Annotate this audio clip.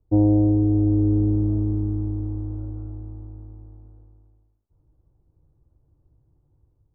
Sampling of my electro acoustic guitar Sherwood SH887 three octaves and five velocity levels
multisample, acoustic